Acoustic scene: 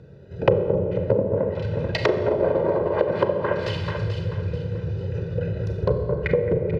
kitchen